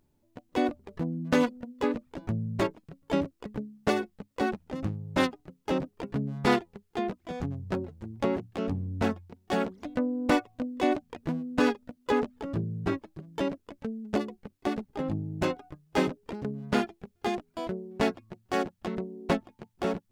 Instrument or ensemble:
acoustic guitar